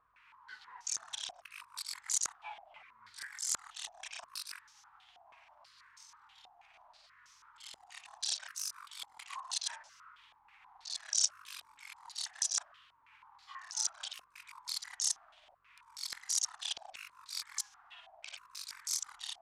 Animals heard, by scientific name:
Bicolorana bicolor